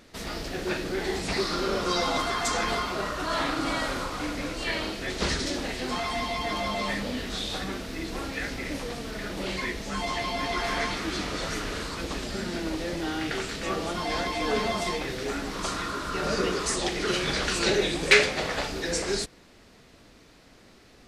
ER corner2
Sitting in a corner at the hospital emergency room recorded with DS-40.
emergency, room